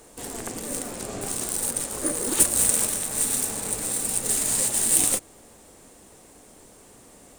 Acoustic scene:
crowded indoor